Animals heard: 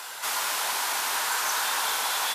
Black-capped Chickadee